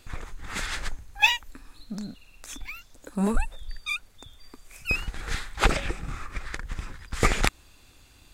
Hiroshima TM TE01 Forest
Forest, Hiroshima